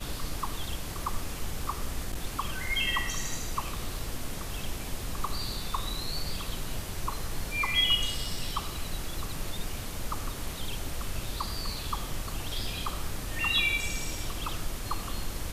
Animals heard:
Eastern Wood pewee, Red-eyed Vireo, Unknown Mammal, Winter Wren, Wood Thrush